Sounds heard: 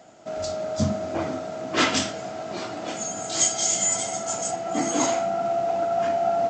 footsteps, keychain